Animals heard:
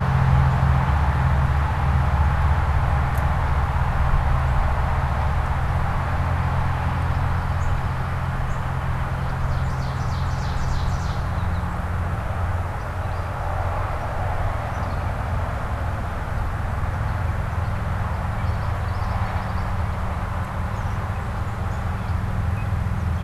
Common Yellowthroat, Gray Catbird, Ovenbird, unidentified bird